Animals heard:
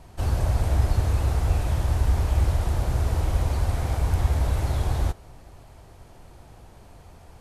Ovenbird